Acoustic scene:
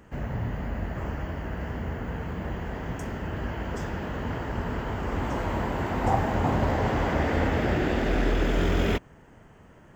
street